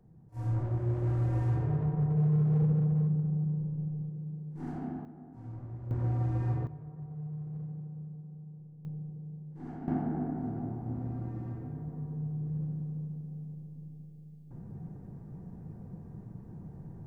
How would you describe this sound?
reverberated and distorted double shot sub-bassI needed aggressive sounds, so I have experienced various types of distortion on sounds like basses, fx and drones. Just distorsions and screaming feedbacks, filter and reverbs in some cases.
dark, illbient, rumble, ambient, bass, soundtrack, electro, atmosphere, scream, score, soob, sub, feedback, deep, low, backline, powerful, horror, ambience, distorsion, punch, tense, suspence, drone, film, pad, creepy, backgroung